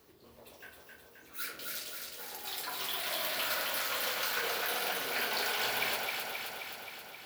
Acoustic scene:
restroom